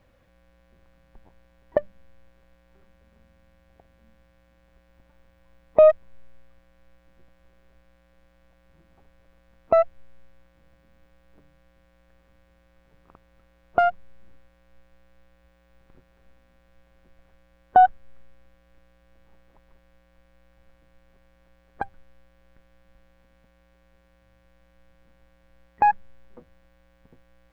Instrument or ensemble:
electric guitar